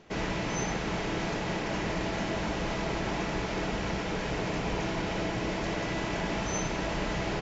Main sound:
fan